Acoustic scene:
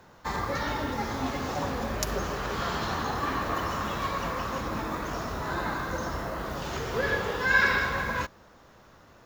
park